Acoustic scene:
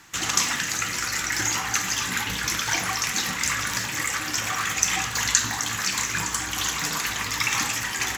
restroom